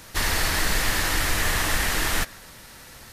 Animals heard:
Dark-eyed Junco